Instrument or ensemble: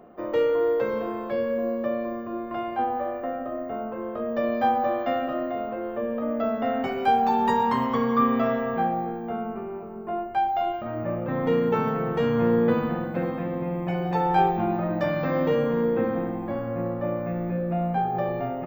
solo piano